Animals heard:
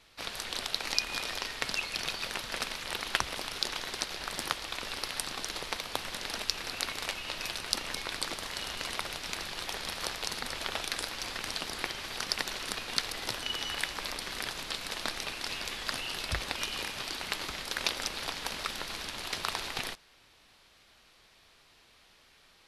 Apapane, Iiwi, Red-billed Leiothrix